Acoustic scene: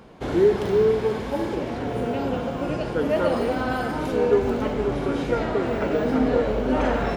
crowded indoor